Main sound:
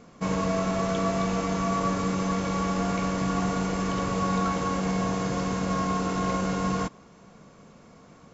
pump